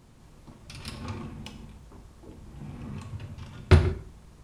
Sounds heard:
drawer open or close, domestic sounds and home sounds